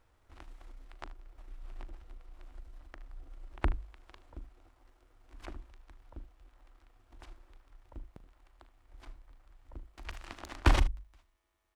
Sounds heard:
crackle